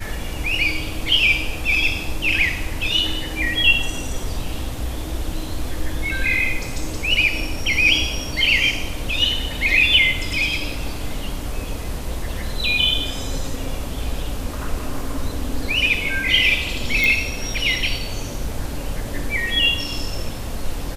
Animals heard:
American Robin, Black-throated Green Warbler, Eastern Wood pewee, Wood Thrush